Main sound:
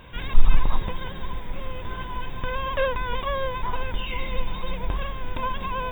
mosquito